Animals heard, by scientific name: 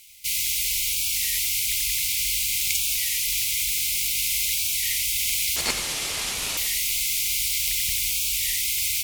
Poecilimon jonicus